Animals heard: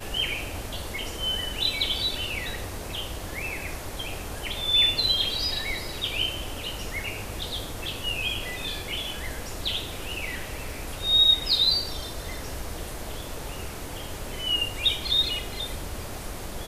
Black-headed Grosbeak, Hermit Thrush